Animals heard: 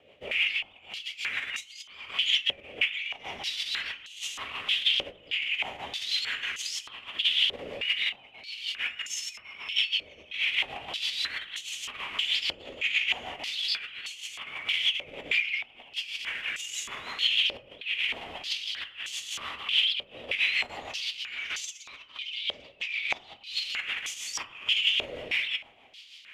American Robin, Black-capped Chickadee, Black-throated Green Warbler, Eastern Wood pewee, Ovenbird, Red-eyed Vireo